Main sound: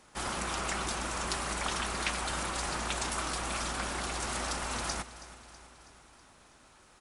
stream or river